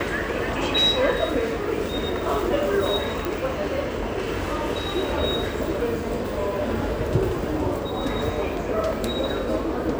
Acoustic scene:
subway station